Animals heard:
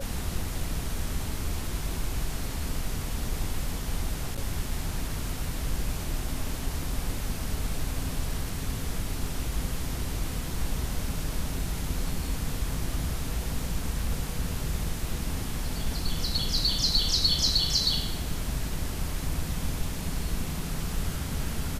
Black-throated Green Warbler, Ovenbird